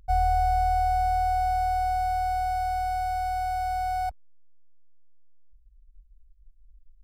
beeeeeeeeeep. Time of Death: 9:37 PM (date the sound was uploaded)
A simple sawtooth and sine mix produced on a midi interface in REAPER with ReaSynth.